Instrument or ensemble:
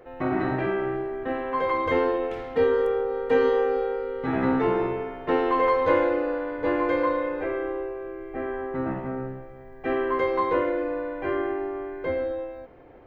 solo piano